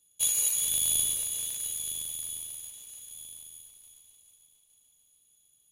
Viral Infection FX 01